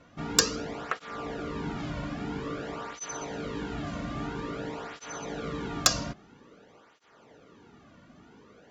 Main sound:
valve